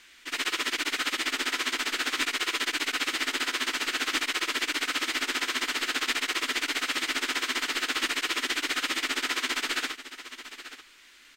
Worst Sound in the World Contest, E
A horrible sound for a contest, created by recording an old photo-slide scanner, paulstretching the sound six times, layering it with adjacent semitone pitches, and finally adding a very deep tremolo. An awful sound.
The sound was recorded using a "H1 Zoom V2 recorder".
Originally edited using Audacity and Paulstretch on 25th September 2016.
dontlistentothissound, scanner, earbleed, annoying, sound, terrible, worst, horrible